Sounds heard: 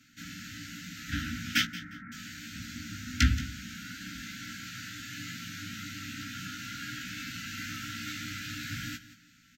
vacuum cleaner, wardrobe drawer open close